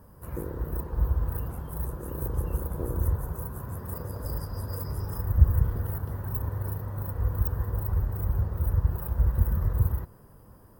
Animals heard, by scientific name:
Chorthippus vagans